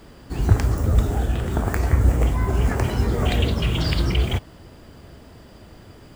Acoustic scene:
park